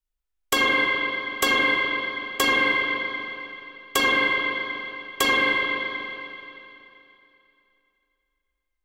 Some plucks with old zither instrument recorded at home, retuned in Ableton.